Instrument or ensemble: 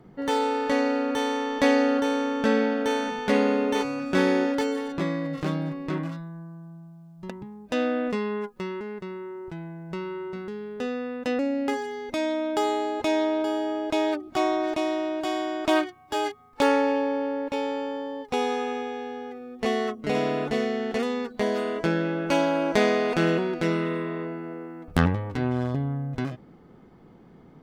acoustic guitar